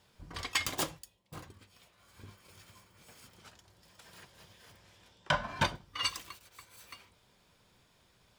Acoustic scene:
kitchen